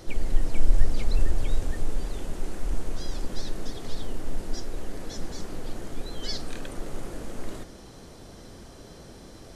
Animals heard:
Hawaii Amakihi, Northern Cardinal